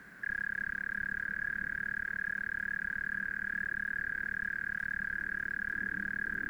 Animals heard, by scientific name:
Gryllotalpa gryllotalpa